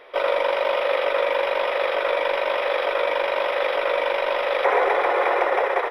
TRACTOR START
Old agriculture engine recoded with zoom
engine, tractor, sound-museum, machine, motor, old